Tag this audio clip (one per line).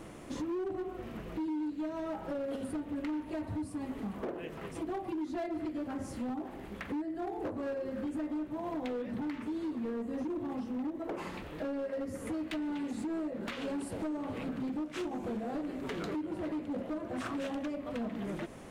ambience
atmosphere
boules
field-recording
france
speech